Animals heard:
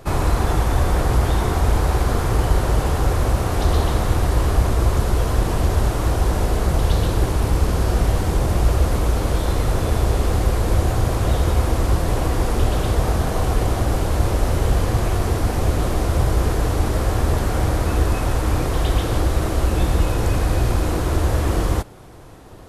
Tufted Titmouse, Wood Thrush, unidentified bird